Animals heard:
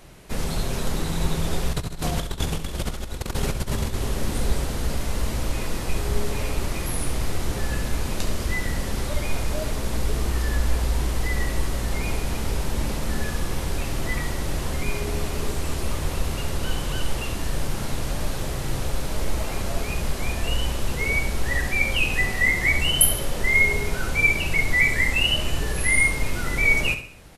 Yellow-backed Oriole